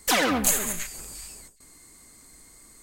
This shall be rhe sound of a StarWars Laser. I created it for emipre uncut, a project, where people can claim some scenes of a star wars movie and reenact it.
The sound is a combination of a SymSynth Laser Sound and the sound a red glowing wire makes, when you put it into water. Some sound effects I used, also (Audacity with free plugins).
Sound-Effect, Empire-uncut, Symsynth, space, Laser